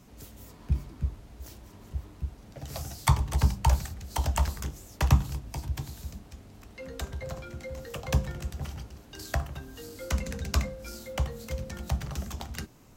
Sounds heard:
keyboard typing, phone ringing